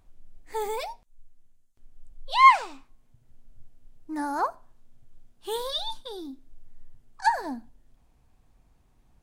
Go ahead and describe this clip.
Anime Magical Girl Voice
Me trying to sound like a cute anime girl, and the normal sounds one would make. If you want, you can place a link into the comments of the work using the sound. Thank you.
anime, cute, female, giggle, girl, hurt, magical, no, voice, woman, yes